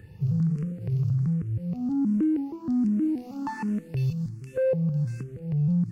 Micron Flute 1
Alesis Micron Stuff, The Hi Tones are Kewl.
ambient, acid, electro, micron, chords, idm, bass, kat, leftfield, beats, alesis, base, synth, glitch